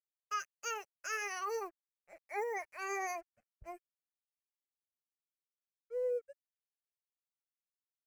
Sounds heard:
speech, human voice